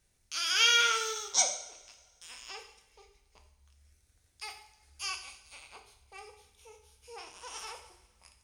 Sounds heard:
crying and sobbing, human voice